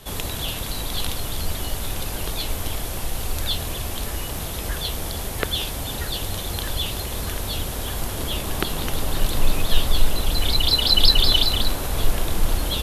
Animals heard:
Erckel's Francolin, Hawaii Amakihi